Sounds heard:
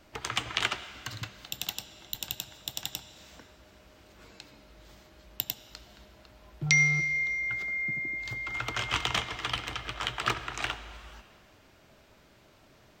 keyboard typing, phone ringing